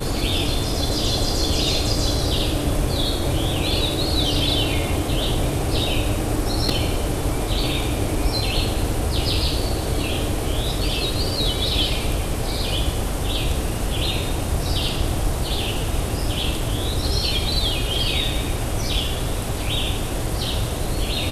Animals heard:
Ovenbird, Red-eyed Vireo, Veery